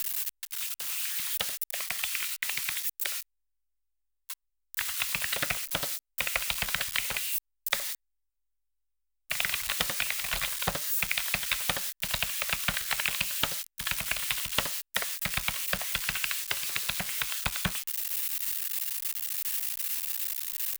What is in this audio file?
Some typing on a standard desktop PC keyboard (but you may use it as the sound of a laptop keyboard too). Recorded with a dynamic mic and a directional, condenser mic in a small room, filtered and compressed to minimize noise.